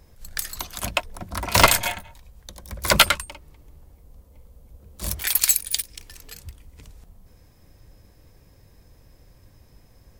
Car keys-enter-exit-ignition
Car keys insert into ignition, and keys withdrawn from ignition